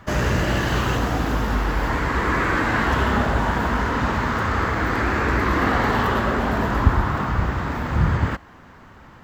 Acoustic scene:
street